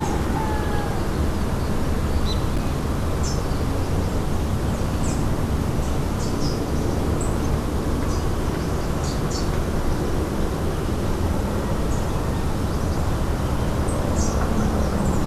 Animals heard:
Great Kiskadee, Rufous-capped Warbler